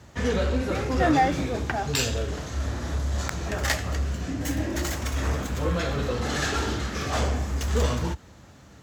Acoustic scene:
crowded indoor